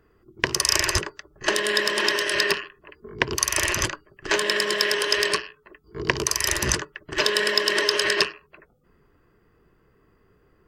Dialing figure 8 PTT T65 telephone